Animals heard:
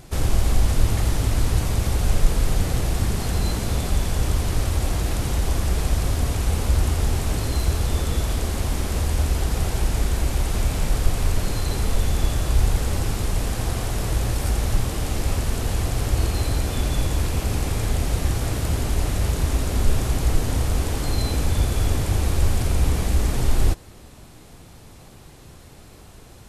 Black-capped Chickadee